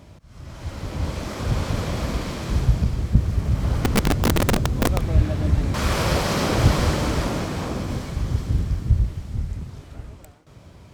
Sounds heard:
ocean, water